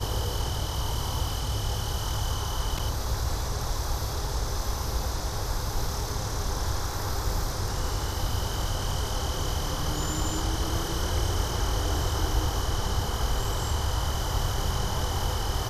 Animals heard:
Cedar Waxwing